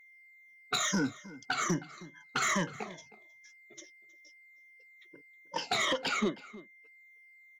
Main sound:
cough